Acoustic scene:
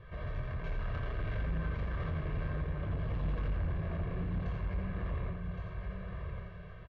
bus